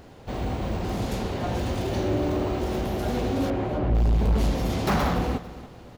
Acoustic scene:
cafe